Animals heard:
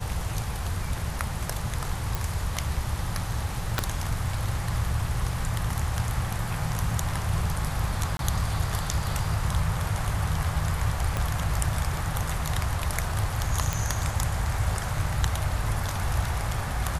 Blue-winged Warbler